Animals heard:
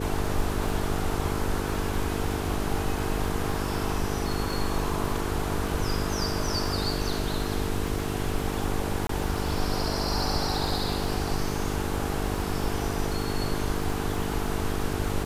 Black-throated Blue Warbler, Black-throated Green Warbler, Louisiana Waterthrush, Pine Warbler